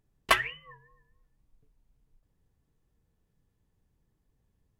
Recorded the pitchy sound the top of a pot made when being submerged and taken out of water. Recorded on my Zoom H1 with no processing.